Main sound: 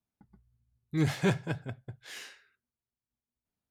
laughter